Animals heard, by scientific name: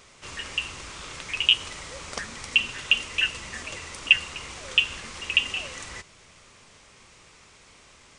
Boana bischoffi, Leptodactylus latrans, Physalaemus cuvieri, Sphaenorhynchus surdus